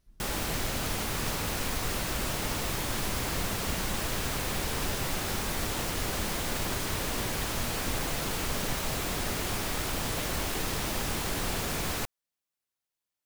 Paper handling
Picking up and handling various pieces of paper and mail